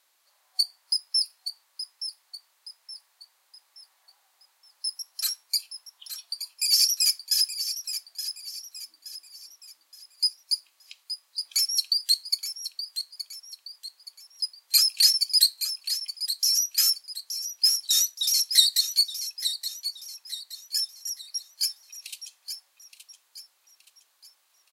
One morning I woke up and found I had a mouse/rat trapped, but still alive. It was making squeaking sounds, so I recorded them, edited out the noise as much as I knew how to, and amplified the whole thing. The mouse was disposed of shortly afterward.